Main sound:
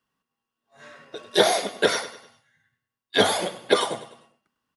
cough